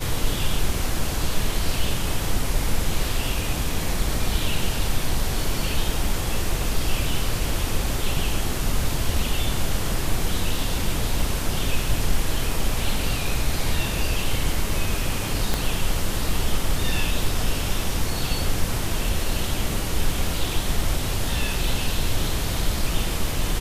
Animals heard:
Black-throated Green Warbler, Blue Jay, Red-eyed Vireo